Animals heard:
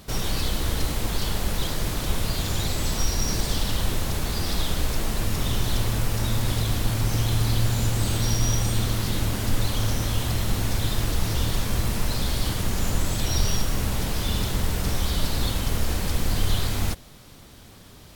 Black-throated Green Warbler, Red-eyed Vireo